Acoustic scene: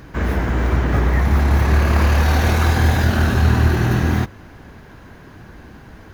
street